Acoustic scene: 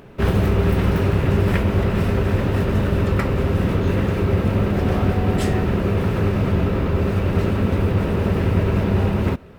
bus